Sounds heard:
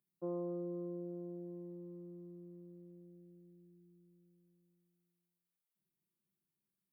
bass guitar, guitar, plucked string instrument, musical instrument, music